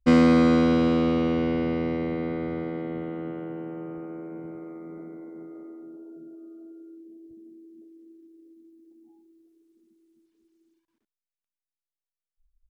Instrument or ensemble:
harpsichord